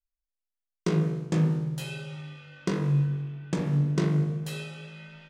a psychedelic robotic song for backround music or whatever,
made with Magix Music Maker 2013 and Vita solo instruments